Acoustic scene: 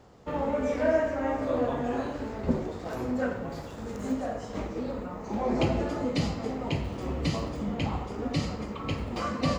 cafe